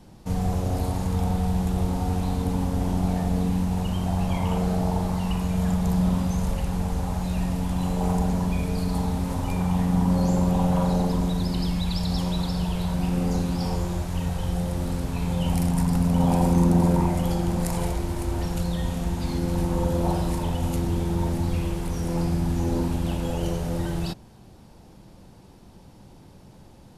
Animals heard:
Common Yellowthroat, Gray Catbird